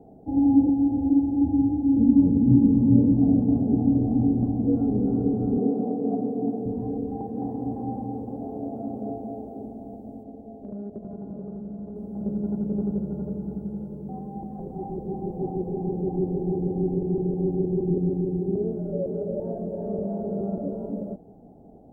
creepy ambience
ambience, creepy, halloween